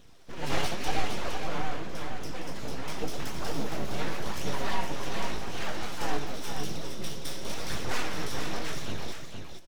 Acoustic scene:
restaurant